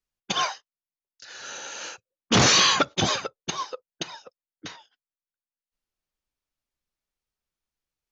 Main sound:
cough